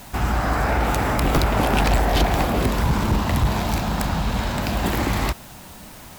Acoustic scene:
street